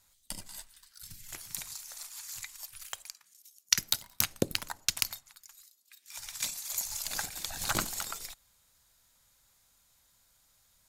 Charcoal placed into a makeshift recording bed/pallet with a fabric for dampening. Recorded with ZoomH5 at 96Hz. Raw file recordings with a bit of noise reduction.